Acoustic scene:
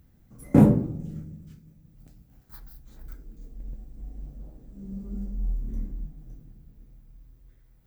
elevator